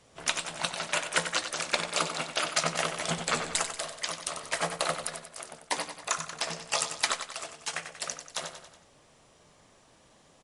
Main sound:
footsteps